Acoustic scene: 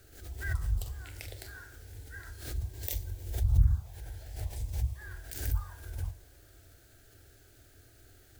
park